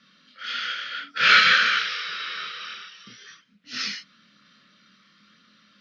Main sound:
sigh